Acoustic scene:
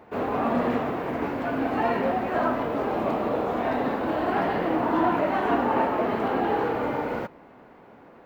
crowded indoor